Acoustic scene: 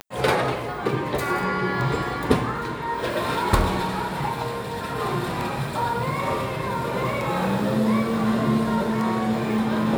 cafe